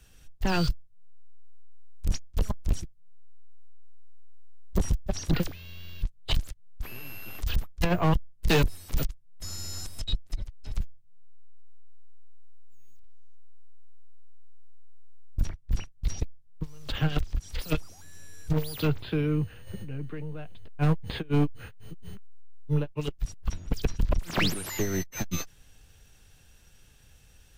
A sequence of crazy radio scratching, plenty of nice sequences can be derived from this baby if you look hard enough :)
scratching, radio, weird, soundscapes, pad, sequence